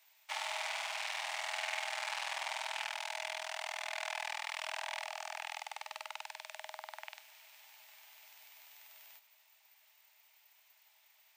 Sounds intended for a sound experiment.
derived from this sound:
Descriptions will be updated to show what processing was done to each sound, but only when the experiment is over.
To participate in the sound experiment:
a) listen to this sound and the original sound.
b) Consider which one sounds more unpleasant. Then enter a comment for this sound using the scores below.
c) You should enter a comment with one of the following scores:
1 - if the new sound is much more unpleasant than the original sound
2 - If the new sound is somewhat more unpleasant than the original sound
3 - If the sounds are equally unpleasant. If you cannot decide which sound is more unpleasant after listening to the sounds twice, then please choose this one.
4 - The original sound was more unpleasant
5 - The original sound was much more unplesant.
image-to-sound, sound-experiment, databending, experimental, unpleasant